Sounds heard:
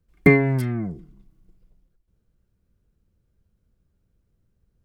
guitar, plucked string instrument, musical instrument, music